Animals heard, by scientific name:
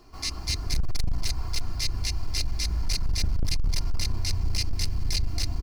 Cicada orni